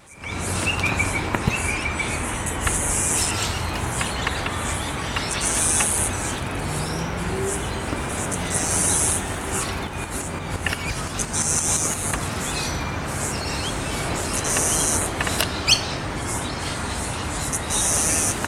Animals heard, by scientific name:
Yoyetta cumberlandi